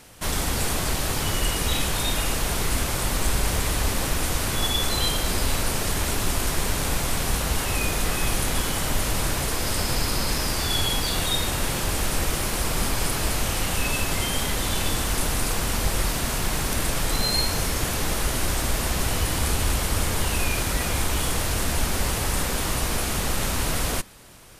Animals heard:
Hermit Thrush, Orange-crowned Warbler